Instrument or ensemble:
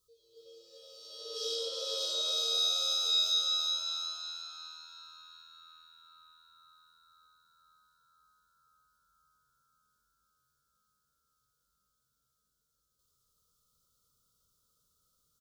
suspended cymbal